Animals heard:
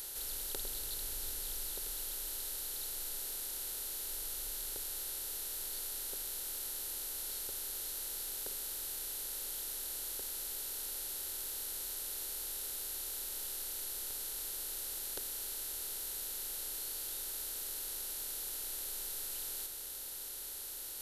Eurasian Skylark, Hawaii Amakihi, House Finch